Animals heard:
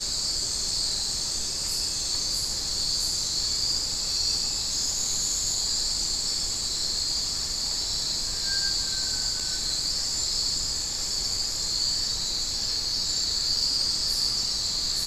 Amazonian Pygmy-Owl, Little Tinamou